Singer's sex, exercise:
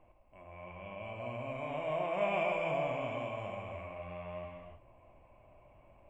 male, scales